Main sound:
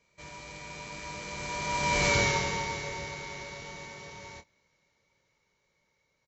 pump